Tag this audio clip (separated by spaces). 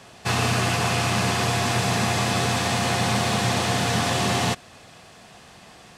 Electric Machine